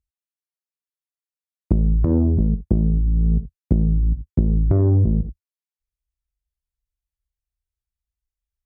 Winter Bass 6
jazz, music, jazzy